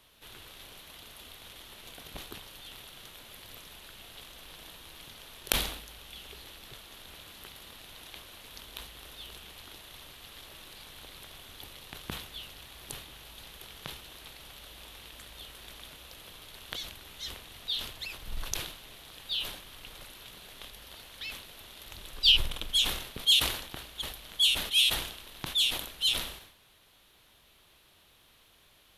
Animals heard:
Hawaii Amakihi